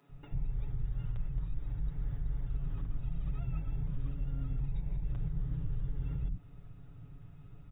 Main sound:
mosquito